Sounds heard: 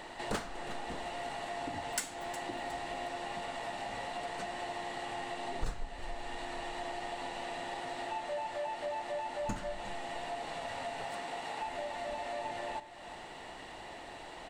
bell ringing, door open close, vacuum cleaner